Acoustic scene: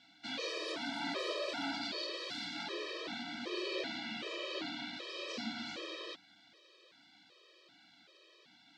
subway station